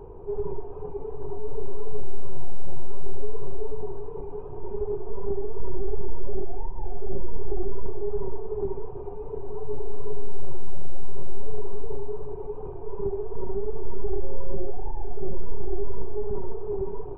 Modulated sinus wave illustrates a sound rolling coaster